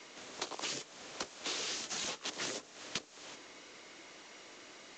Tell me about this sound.
Torka av skor
The sound of me wiping my shoes.